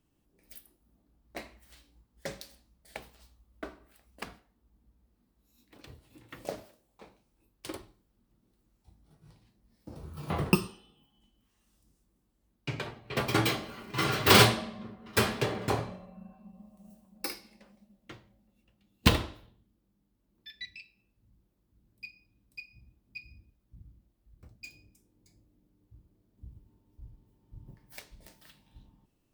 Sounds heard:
footsteps, microwave